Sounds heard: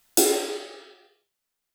crash cymbal, cymbal, percussion, musical instrument, music